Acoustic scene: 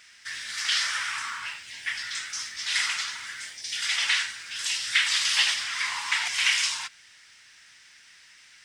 restroom